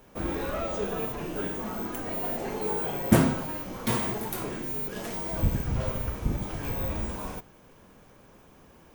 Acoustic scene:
cafe